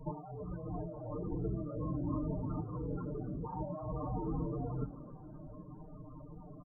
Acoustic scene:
crowded indoor